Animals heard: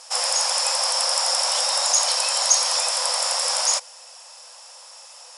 Black-capped Chickadee